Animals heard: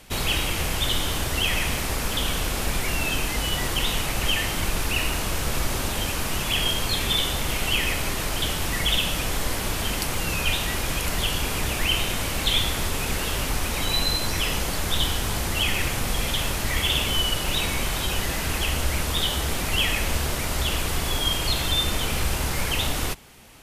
American Robin, Hermit Thrush